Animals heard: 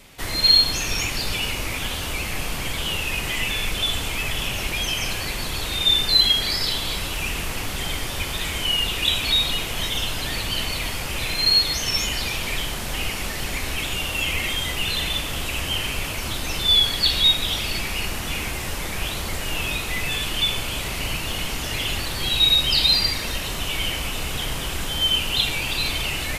American Robin, Golden-crowned Kinglet, Hermit Thrush, Hermit Warbler